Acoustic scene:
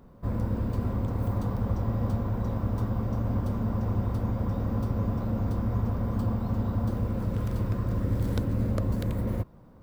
bus